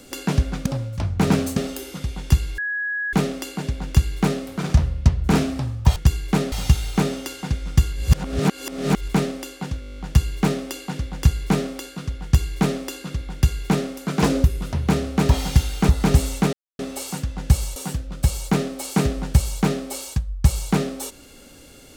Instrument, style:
drum kit, jazz